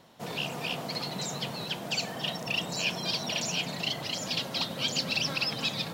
20060425.channel.ambiance02
ambiance near a channel. Insects, frogs croaking and several species of birds. Sennheiser ME62 > iRiver H120 / ambiente en un canal de marisma, con insectos, ranas y diversos pajaros